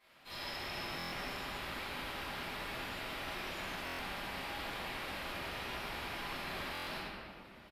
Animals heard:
Brown Creeper, Winter Wren